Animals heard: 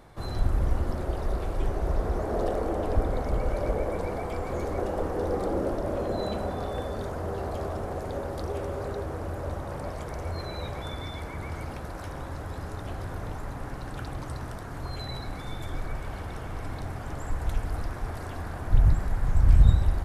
Black-capped Chickadee, Common Grackle, White-breasted Nuthatch, unidentified bird